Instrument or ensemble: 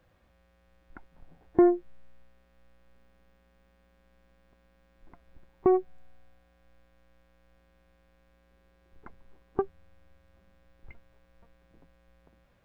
electric guitar